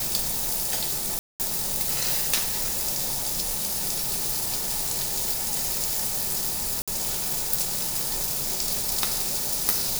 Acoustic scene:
restaurant